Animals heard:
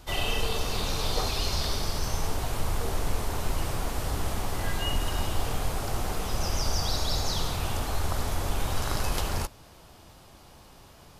Chestnut-sided Warbler, Eastern Wood pewee, Ovenbird, Wood Thrush